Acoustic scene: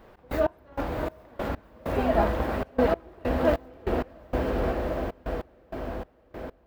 subway station